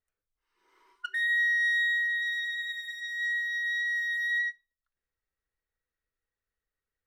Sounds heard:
wind instrument and woodwind instrument, musical instrument, music